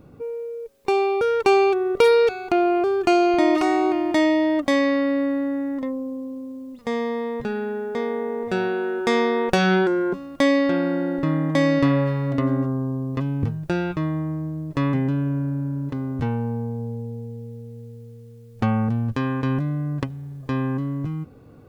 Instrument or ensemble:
acoustic guitar